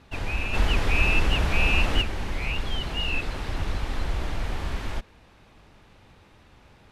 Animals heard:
Chinese Hwamei, Hawaii Amakihi